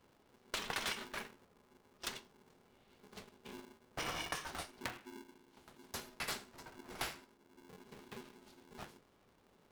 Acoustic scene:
kitchen